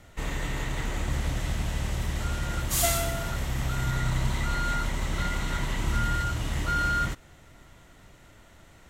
Construction Dumpster Delivery
A truck delivers a large dumpster used to haul off construction waste. Truck idles, moves into position, drops off the dumpster, and drives off.